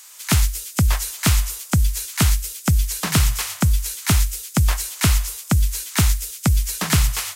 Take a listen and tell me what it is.
A high quality, classic 128 bpm (or tempo) beat for club dance/house/EDM/trance/techno songs. Made in LMMS.